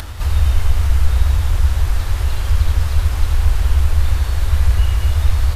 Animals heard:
Ovenbird, Winter Wren